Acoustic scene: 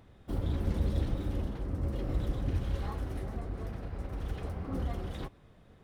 bus